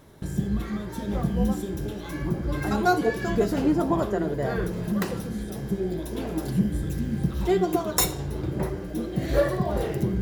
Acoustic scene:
restaurant